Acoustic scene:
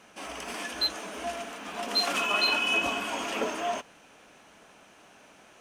bus